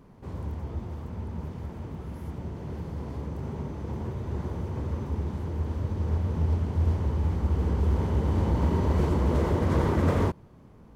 tram rolling near Archivo de Indias, downtown Seville. Recorded with Edirol R09, internal mics
city, tramway, tramcar, rumbling, machine, field-recording